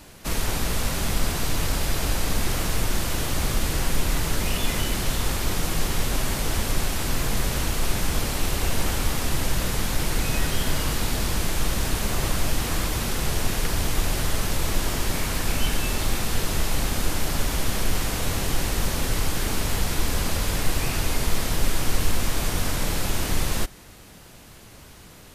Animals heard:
Dark-eyed Junco, Swainson's Thrush